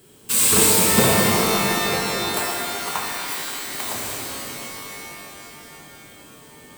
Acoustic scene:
kitchen